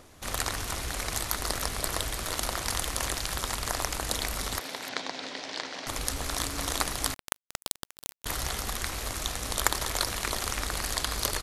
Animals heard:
Common Yellowthroat